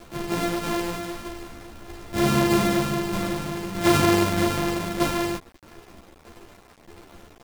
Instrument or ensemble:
solo piano